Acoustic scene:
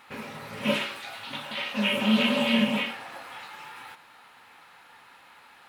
restroom